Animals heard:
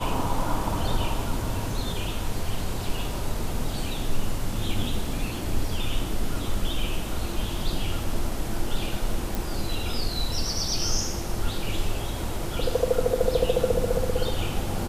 Black-throated Blue Warbler, Pileated Woodpecker, Red-eyed Vireo